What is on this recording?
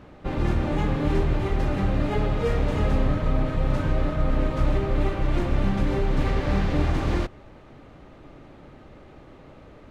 Cinematic Music-01
Music, FX, Game, Suspense, Film, Intro, Trailer, Cinematic, Action, Movie, Speed-up